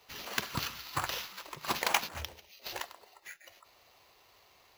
Leafing through paper